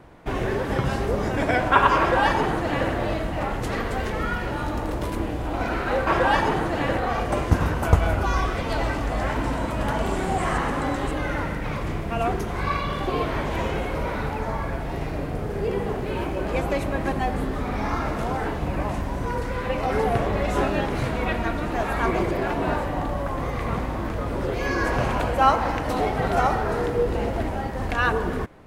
Recording in a public square outside Vivaldi church in Venice. Kids playing soccer, Italian speech, birds, tourists.